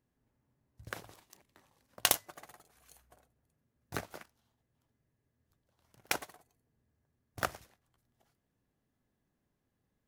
Cigarette Box, Lighter, pickup drop, glass
A set of cigarette box and a lighter that I pickup up and drop down from a glass surface.
Lighter, Up, Drop, Cigarette, Box, Pick